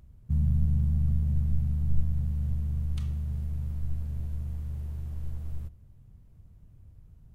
kempul zoom recorder
A large kempul (gong in a Javanese gamelan).
iron, hit, kempul, metallic, copper, percussion, resonance, ring, clang, metal, steel, gamelan, gong, impact, percussive